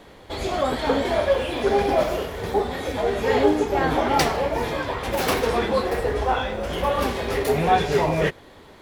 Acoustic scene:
crowded indoor